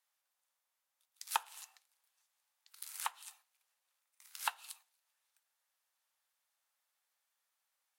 Sound of someone who is cutting vegetables (chicory). Sound recorded with a ZOOM H4N Pro.
Son de quelqu’un qui coupe des légumes (endive). Son enregistré avec un ZOOM H4N Pro.